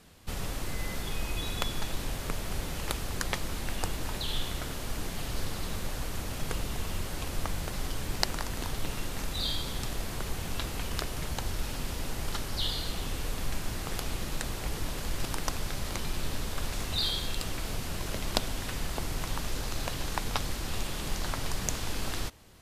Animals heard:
Blue-headed Vireo, Hermit Thrush